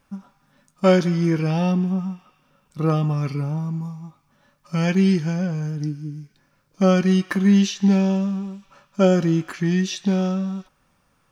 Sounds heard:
singing, human voice